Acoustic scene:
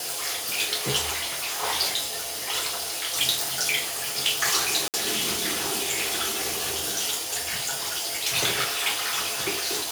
restroom